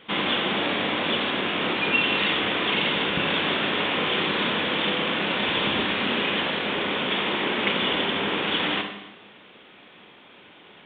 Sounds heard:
bird vocalization and bird call and bird song, bird, wild animals, animal